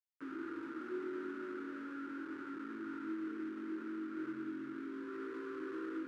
Alien ambience
Very alienating sound I created by heavily processing pink noise.